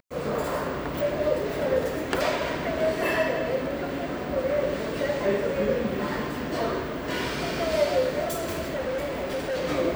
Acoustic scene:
restaurant